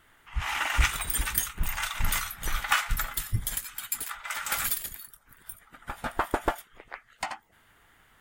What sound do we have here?
Dumping glass into trash from dustpan
After I smashed up all those lightbulbs, I decided to record the cleanup stage, so here it is.